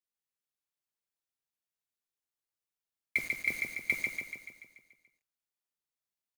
starting switch of a flourescent lamp sampled with a small electret microphone on a minidisc recorder.
bing, click, fluorescent, initial, lamp, ping, relais, starting, strobe, switch, tick